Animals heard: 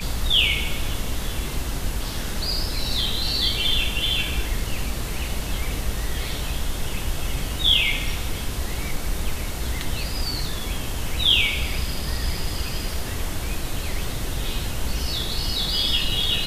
Eastern Wood pewee, Ovenbird, Pine Warbler, Rose-breasted Grosbeak, Veery